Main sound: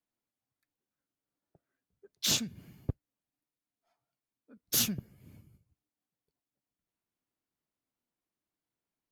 sneeze